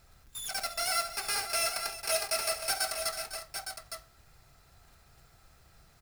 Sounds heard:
squeak